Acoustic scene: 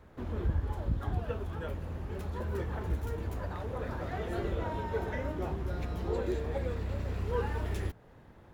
restaurant